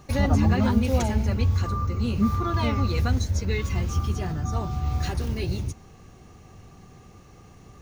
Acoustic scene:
car